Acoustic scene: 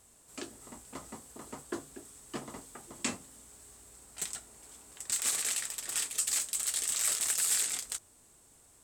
kitchen